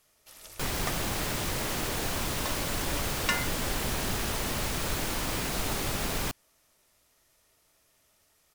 Skillet Cooking
Oil and garlic sizzling in a frying pan
cook, cooking, food, fry, frying, oil, pan, sizzle, sizzling